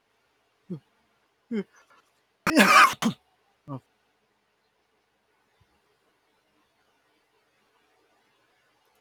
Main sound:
sneeze